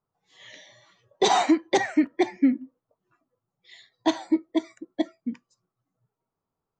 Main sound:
cough